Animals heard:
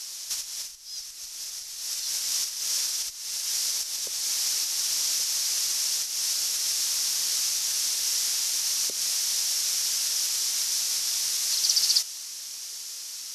Hawaii Amakihi, Warbling White-eye